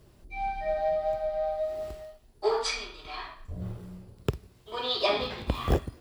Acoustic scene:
elevator